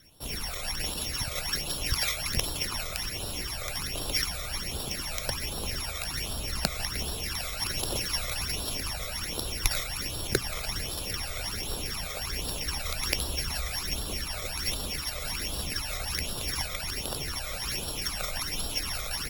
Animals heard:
Hawaii Amakihi